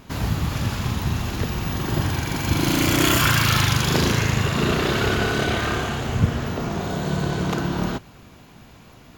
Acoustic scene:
street